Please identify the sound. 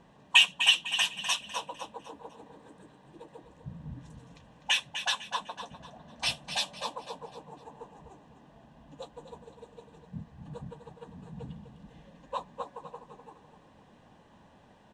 Barking Squirrel in the City
A very chatty squirrel in my backyard (apartment building backyard, surrounded by other buildings, cement ground, nearby street) in Los Angeles is trying to warn me and my cat to stay away from him.
He chirps, barks, shakes his tail at us and about half way through the recording does some angry threatening barks (after I dropped something... I cut that out).